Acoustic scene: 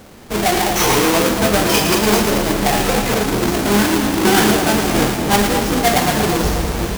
crowded indoor